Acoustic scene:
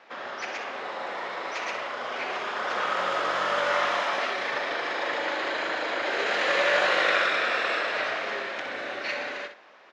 residential area